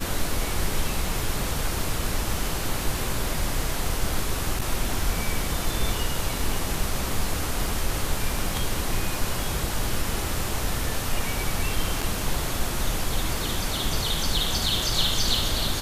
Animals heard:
Hermit Thrush, Ovenbird